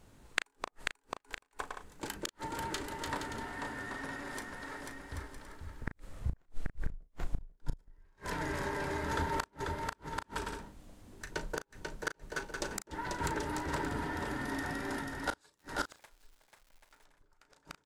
cassette being loaded into deck 1
Cassette being loaded into cassette deck.
casette-tape, noise, tape